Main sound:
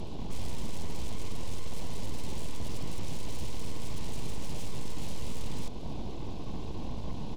airplane